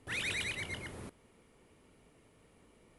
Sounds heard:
bird, wild animals, animal